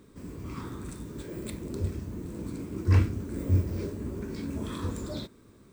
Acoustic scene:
park